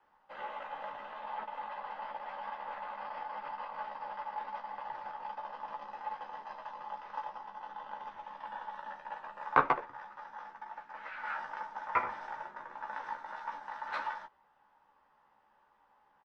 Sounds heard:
coffee machine, cutlery dishes